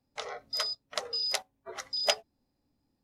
MOTTE Adrien 2017 2018 CoffeeMachineBip
I recorded the sound from the buttons of a coffee machine. I normalized it to 0db and I removed the background noise. I did a fade in and a fade out too.
Typologie de Schaeffer :
C'est un enregistrement avec des impulsions complexes (X') et des impulsions toniques (N').
Masse : groupe nodal
Timbre Harmonique : acide
Grain : Lisse
Dynamique : bip violents
Profil mélodique : variations glissantes
Profil de masse : site
bip, coffee, machine